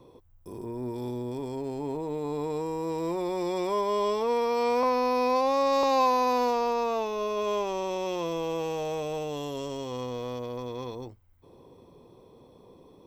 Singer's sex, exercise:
male, scales